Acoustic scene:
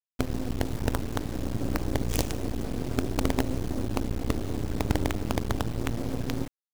bus